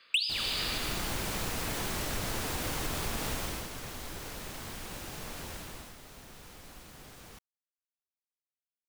Short button sound. Recorded, mixed and mastered in cAve studio, Plzen, 2002
ambient, press, short, synthetic